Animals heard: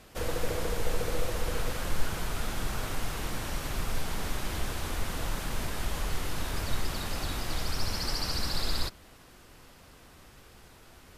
Ovenbird, Pileated Woodpecker, Pine Warbler